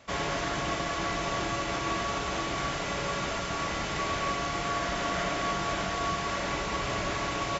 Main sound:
fan